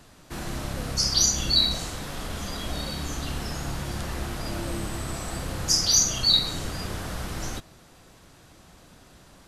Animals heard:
Orange-billed Nightingale-Thrush